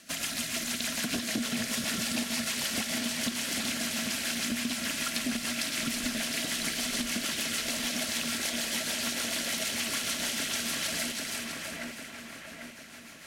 This is the sound of an old tankless toilet, ca. 1945, with a flushometer mechanism being forced to cycle water for an extended period of time after flushing. Recorded with a Zoom H1N and it's internal microphones.